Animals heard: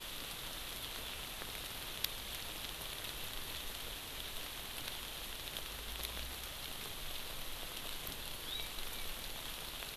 Hawaii Amakihi